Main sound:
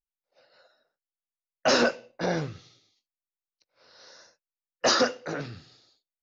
cough